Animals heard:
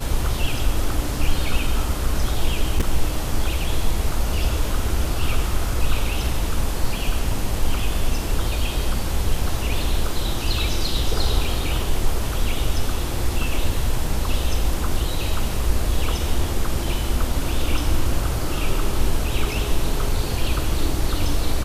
Ovenbird, Red-eyed Vireo, Unknown Mammal